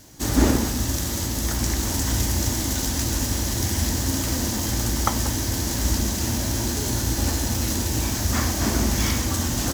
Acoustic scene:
restaurant